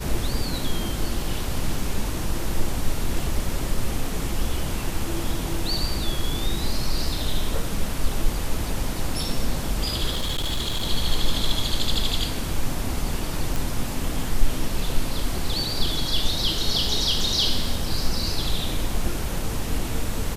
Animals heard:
Eastern Wood pewee, Hairy Woodpecker, Mourning Warbler, Ovenbird